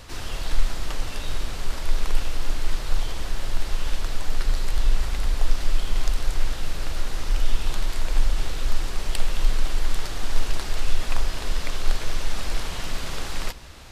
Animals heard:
Red-eyed Vireo